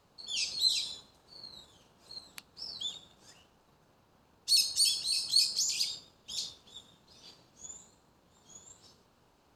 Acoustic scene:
park